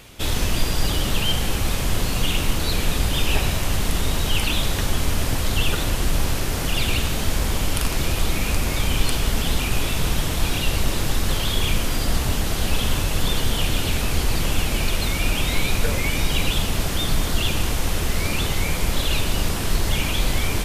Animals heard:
Black-throated Green Warbler, Blue-headed Vireo, Eastern Wood pewee, Red-eyed Vireo, Tufted Titmouse